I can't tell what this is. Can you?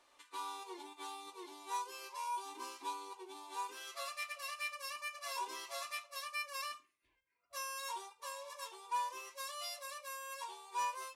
Harmonica Jammin
Date: 29/9/2017
Location: Hamilton, New Zealand
Played this piece with a Marine Band Hohner in the key of C.
This was recorded using Audacity with MacBook Pro's built-in microphone.
I used Audacity's Noise reduction feature to drown out the noise in the
background.